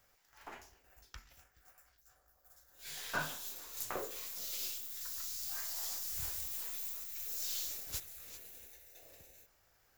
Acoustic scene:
restroom